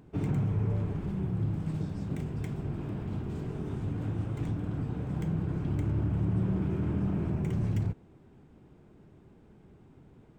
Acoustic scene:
bus